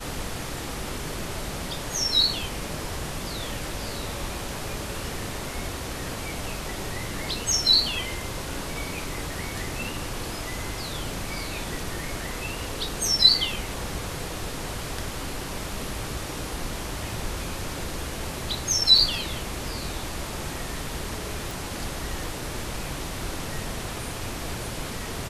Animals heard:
Orange-billed Nightingale-Thrush, Yellow-backed Oriole